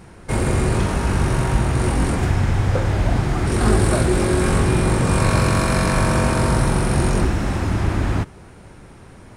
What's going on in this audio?
03.11.11: about 14.40. In front of the Cultural Center Castle in Poznan, Sw. Marcin street. General ambience: sound of the traffic, passing by trams and cars, noise made by workers renovating the castle.